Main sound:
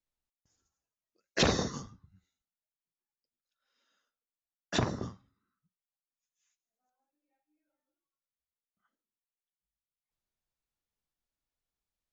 cough